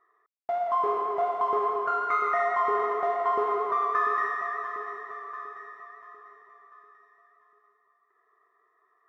Light spacey sky synth loop from my track Tlaloc's Rage.
[BPM: ]
[Key: ]